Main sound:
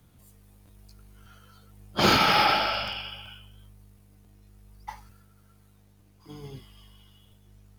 sigh